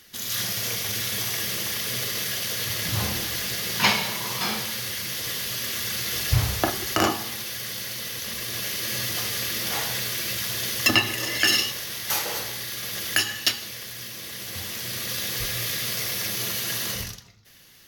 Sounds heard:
cutlery dishes, running water